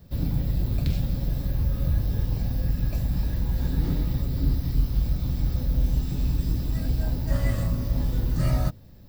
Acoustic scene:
car